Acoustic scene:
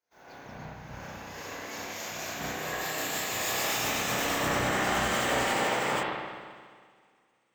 street